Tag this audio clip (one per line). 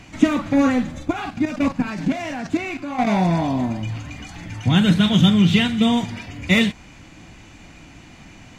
Coleo
Colombia
cowboy
rodeo